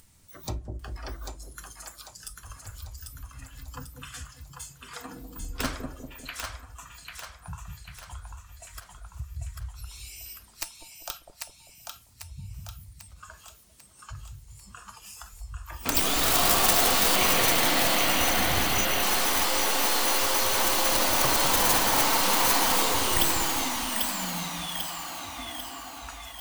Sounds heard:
door open close, footsteps, keyboard typing, light switch, vacuum cleaner